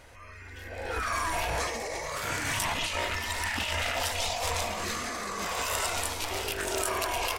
6 separate tracks of my voice/breathing with pitch bend, delay, reversed, inverted, phased, and eating potato chips for extra effect! Noise Reduction used. Recorded at home on Conexant Smart Audio and AT2020 USB mic, processed with Audacity.
voices, nightmare, scary, evil, haunted, horror, spooky, dark, deep